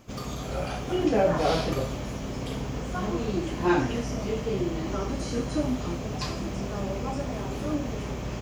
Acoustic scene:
crowded indoor